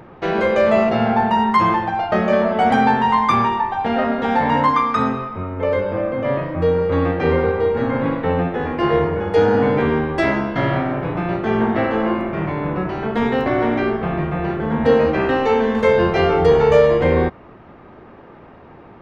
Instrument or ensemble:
solo piano